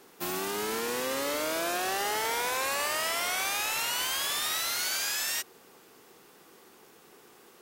Riser Pitched 04
Riser made with Massive in Reaper. Eight bars long.
dance, edm, percussion, synth, techno, trance